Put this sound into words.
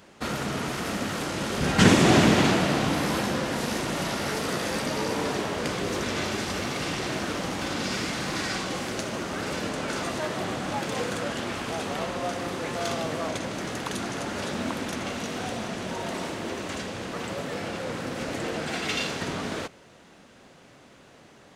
21 01 08-10 30-Plaza san Jaume
Civil power center at the city of Barcelona, Sant Jaume square is filled with a strange mix of mechanical sounds and human sounds. It’s early in the morning. UPS’s are delivering their goods to the stores, getting ready for another hard working day. It’s so hard the work they are doing, that sometimes the authority must put thing in order using its whistles, showing to them that they are not doing as well as they should.
The tourists that had woken up early walk through the square, filling soundscape of human sounds: steps, voices, shoots, comments… lost on the far reverb produced by the stoned walls of the square buildings.
jaume, sant, spain, barcelona, square